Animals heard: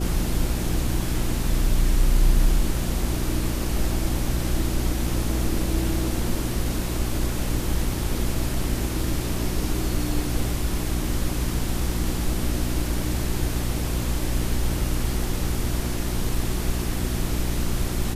Black-throated Green Warbler